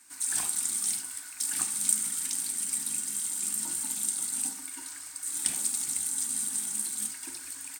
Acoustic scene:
restroom